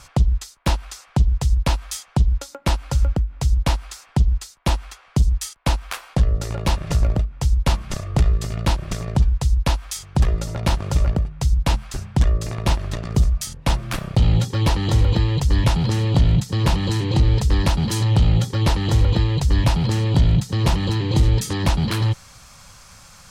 Bad Happy Porn song - you know it, you have heard it before.
Little song loop made with Garage Band.
Use it everywhere, no credits or anything boring like that needed!
I would just love to know if you used it somewhere in the comments!
atmosphere, porn, kinky, music, synth